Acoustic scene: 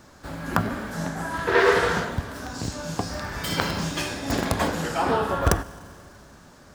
cafe